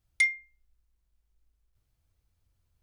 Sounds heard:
marimba and xylophone, mallet percussion, percussion, musical instrument, music